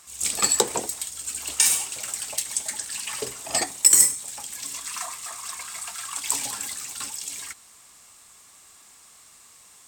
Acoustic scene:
kitchen